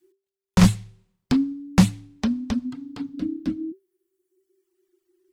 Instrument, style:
drum kit, rock